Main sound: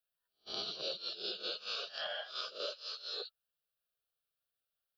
sniff